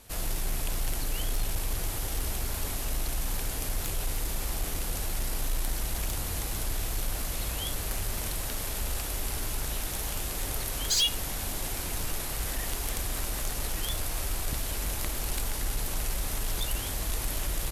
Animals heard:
Hawaii Amakihi, House Finch